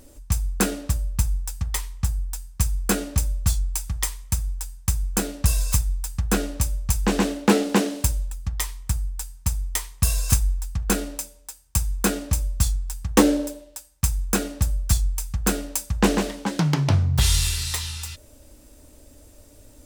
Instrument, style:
drum kit, rock